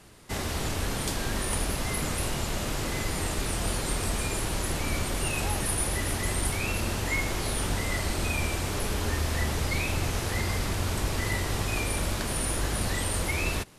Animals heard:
Chestnut-capped Brushfinch, Yellow-backed Oriole